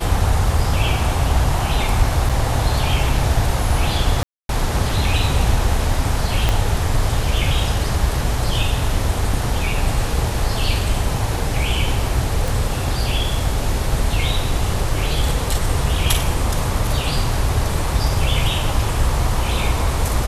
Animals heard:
Red-eyed Vireo